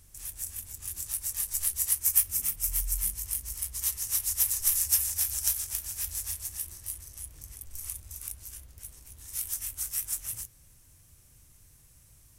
Shakes recorded at different intensity and rythm.
maracas, percussion, percussive, shake, shakes, shaking